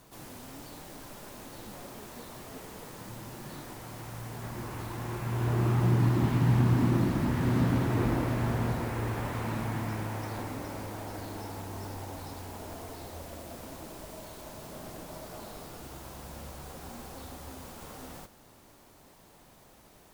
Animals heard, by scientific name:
Chorthippus vagans